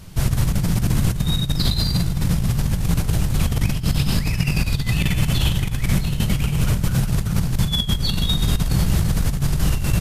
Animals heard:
Black-headed Grosbeak, Hermit Thrush, Orange-crowned Warbler